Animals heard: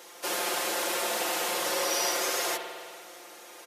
Black-throated Green Warbler